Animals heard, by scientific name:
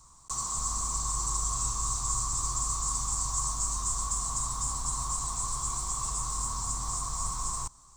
Magicicada tredecula